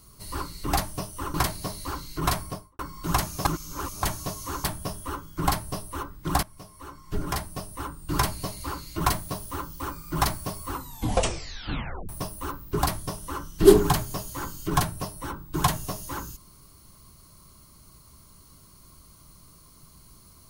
Automatic paste dispensing machine used in the manufacture of electronic circuit boards working in slow mode